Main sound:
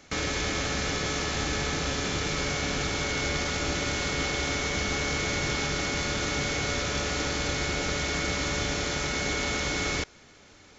pump